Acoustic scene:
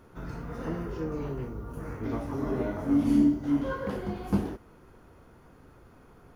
restaurant